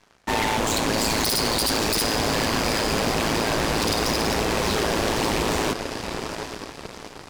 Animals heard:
Rufous-naped Wren, Tropical Kingbird